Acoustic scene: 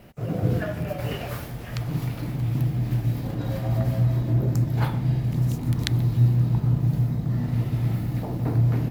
elevator